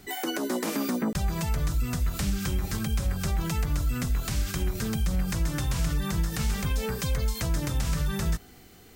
EDM Electro-Techno Loop at 115 BPM. FL Studio, Gross Beat and Audacity.
115, Loop, Techno, Electronic, BPM, EDM